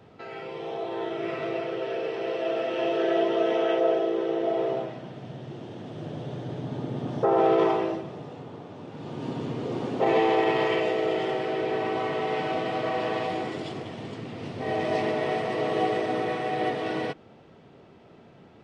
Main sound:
train